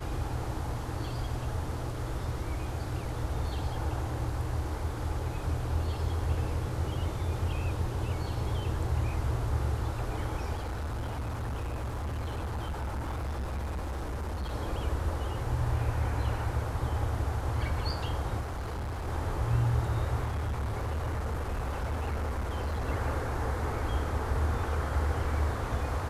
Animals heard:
American Robin, Gray Catbird